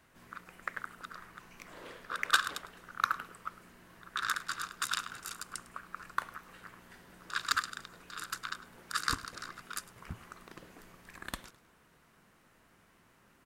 Cats eating dry food in the kitchen.
cats, chewing, crunching, eating